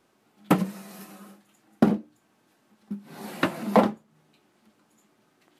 Sliding Wooden Chair
This sound of a wooden chair being dragged out from (and back into) a desk.